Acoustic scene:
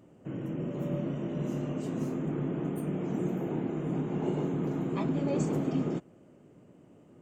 subway